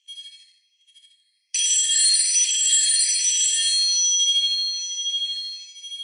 FX LuMu cellphone ringtone Huawei Y6 fx old phone
Cellphone ringtone
Model: Huawei Y6
Recorded in studio with Sennheiser MKH416 through Sound Devices 722
Check out the whole pack!
mobile-phone, bells, cellphone, ringtone, phone, Huawei-Y6, old